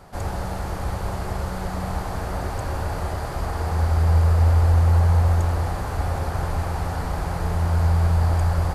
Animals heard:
American Crow